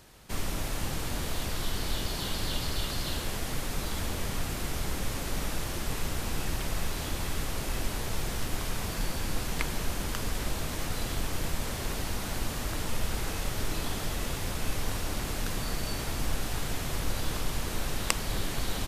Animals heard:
Black-throated Green Warbler, Ovenbird, Yellow-bellied Flycatcher